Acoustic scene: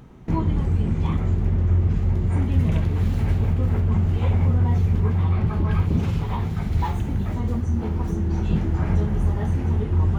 bus